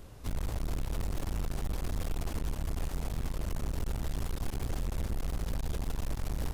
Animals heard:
Hermit Thrush